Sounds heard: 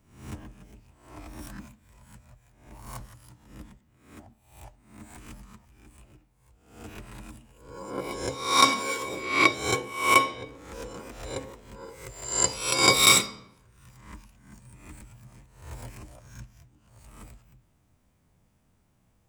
cutlery dishes, keyboard typing